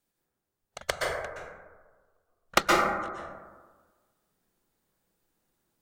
Fan switch on off
Desk fan being switched on and off
click, desk, fan, off, switch